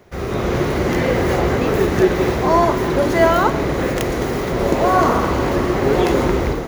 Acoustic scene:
crowded indoor